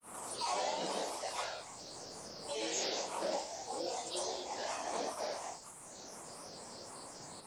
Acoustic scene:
subway